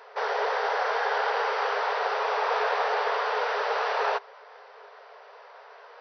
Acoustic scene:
street